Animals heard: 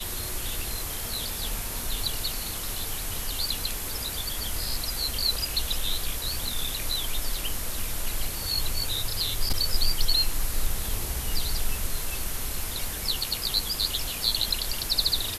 Eurasian Skylark